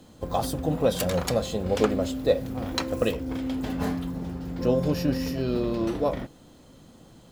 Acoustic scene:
restaurant